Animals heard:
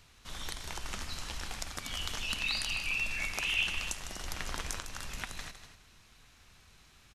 Iiwi, Omao, Red-billed Leiothrix